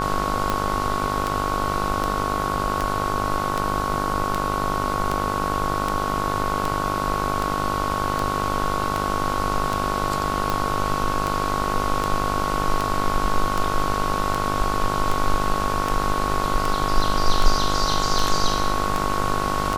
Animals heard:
Ovenbird